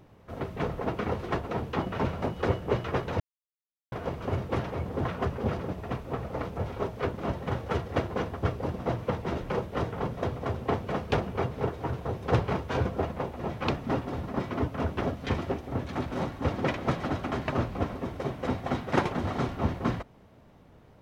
Kivimurskaamo, kivilouhos / Quarry, crushing plant, crusher, breaker, big jaws crushing, pounding rocks
Murskaimen isot leuat lonksottavat ja murskaavat kiviä.
Paikka/Place: Suomi / Finland
Aika/Date: 24.05.1967
Tehosteet, Field-Recording, Pound, Soundfx, Crusher, Suomi, Yleisradio, Murskata, Stones, Crush, Jaws, Leuat, Kivet, Kivi, Yle, Crushing-plant, Stone, Kivimurskaamo, Finnish-Broadcasting-Company, Finland, Breaker, Rocks, Rock, Murskain, Lonksottaa, Jauhaa, Kivilouhos, Quarry